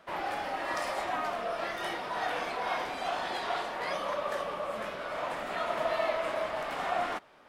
Field-recording of a Dutch soccermatch.
Recorded in the Cambuur Stadium in Leeuwarden Netherlands.